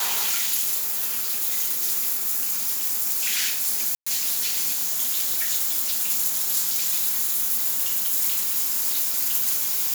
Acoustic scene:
restroom